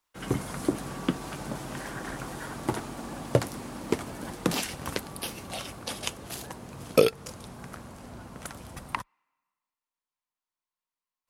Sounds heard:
burping and eructation